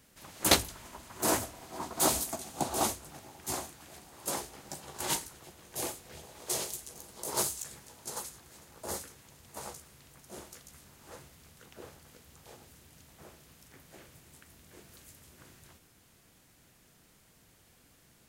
Marching off
MS stereo direct to ProTools with 2 AKG 414 mics, focusrite pre-amps. Walking with boots on gravel around the mics and then off into the night. January in Provence - peculiar ambiance
crunch, feet, disappear, marching, night, distance, provence, gravel